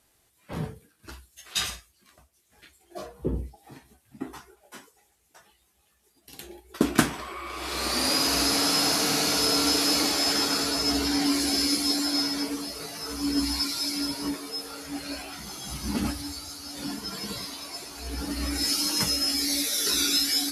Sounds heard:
cutlery dishes, footsteps, vacuum cleaner